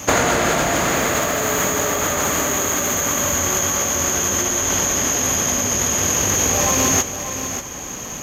Train arrival
Another ambience from the outside of the train station, with also multipal ans typical sounds. plus the arriving of a train